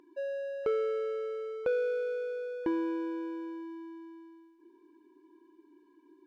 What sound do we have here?
4-tone chime WESTMINSTER
A simple and short 4-tone chime that sound like westminster.
bell, chime, ding, microphone, pa, ping, ring